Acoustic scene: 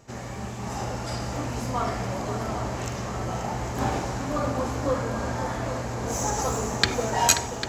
restaurant